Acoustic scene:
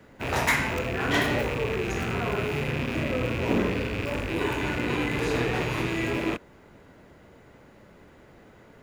cafe